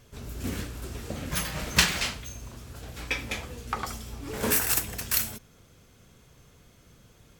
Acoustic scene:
restaurant